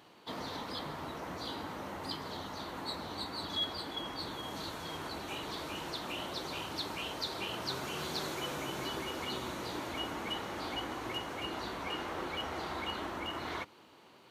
Residential St Columbia Waterfront District.1.2
Recording of Columbia St in Brooklyn. Bus, birds, cars.
ambiance, bus, city, field-recording, light, traffic